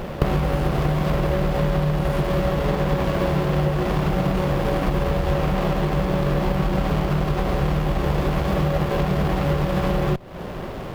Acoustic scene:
elevator